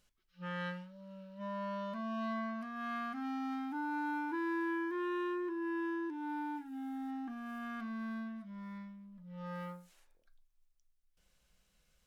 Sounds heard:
wind instrument and woodwind instrument, musical instrument, music